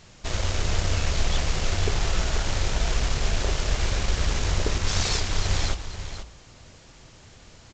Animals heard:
Hawaii Amakihi